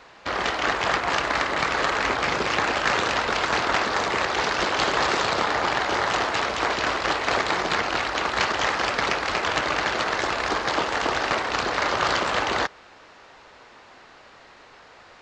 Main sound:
clapping